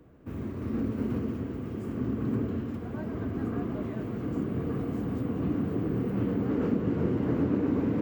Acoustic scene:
subway